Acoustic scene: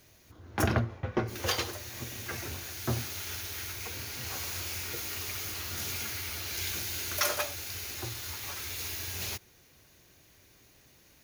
kitchen